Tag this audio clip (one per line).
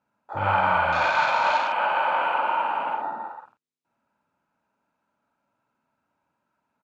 breath
gasp